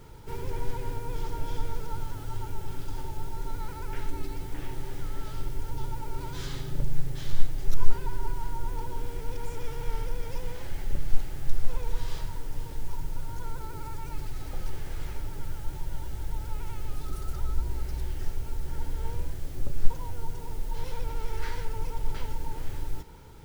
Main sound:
mosquito